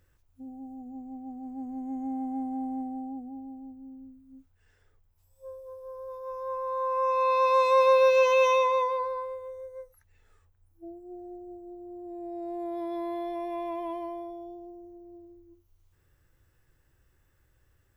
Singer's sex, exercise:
male, long tones